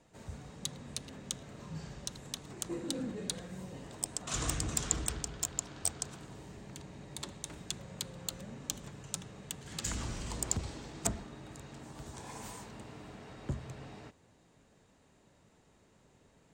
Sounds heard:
keyboard typing